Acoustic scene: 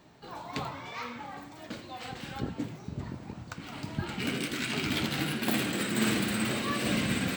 park